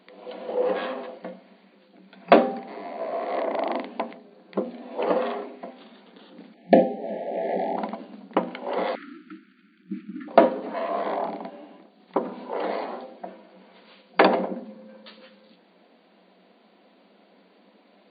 Using a press cutter(don't know the proper name in English) cutting 0.4 cm square stock of metal.